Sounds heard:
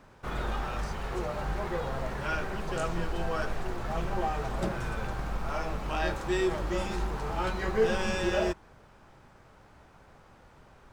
gull and seagull, bird, wild animals, animal